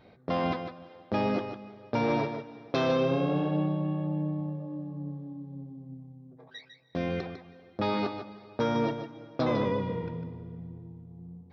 Number 89 Floyd Filtertron F Screams
Heavy reverb surf rock type of sound but with a pitch shift type of effect to really play up the vibrato/tremolo. Sorta slow and moody but trippy as well.